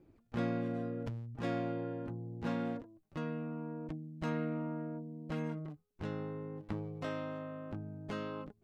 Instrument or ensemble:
acoustic guitar